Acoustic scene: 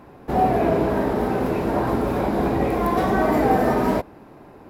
crowded indoor